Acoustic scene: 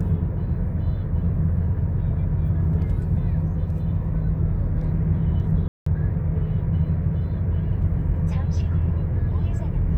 car